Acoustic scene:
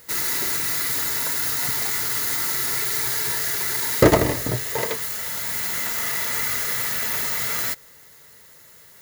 kitchen